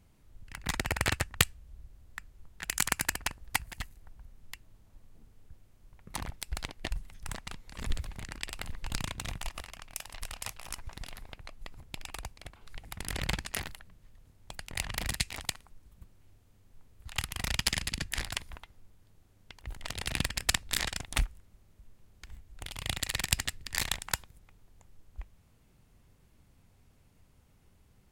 Rubik's cube: squashing and twisting pt.2
This is the recording of a Rubik's cube manipulation.
I recorded myself while squashing and twisting a Rubik's cube.
Typical plastic and metallic sounds.
Rubik, manipulation, Cube, squash, twist